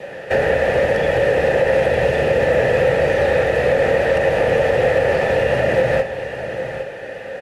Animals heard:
Gray Catbird